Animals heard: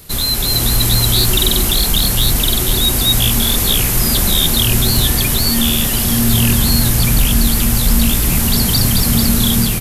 Eurasian Skylark